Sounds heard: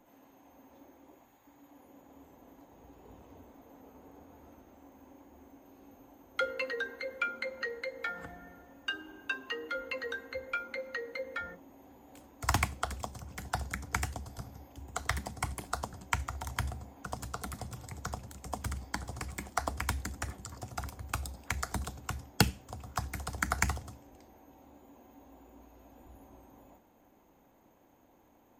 keyboard typing, phone ringing